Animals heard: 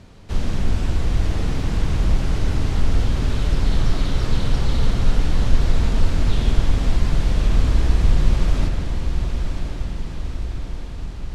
Blue-headed Vireo, Ovenbird